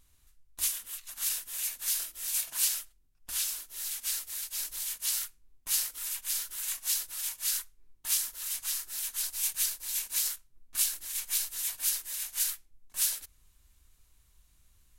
Sandpapir TBB
Using sand paper on wooden surface
sand-paper, polishing